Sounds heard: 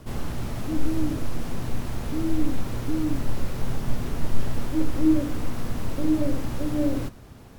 bird, wild animals, animal